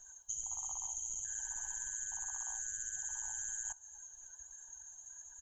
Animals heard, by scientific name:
Phyllomedusa sauvagii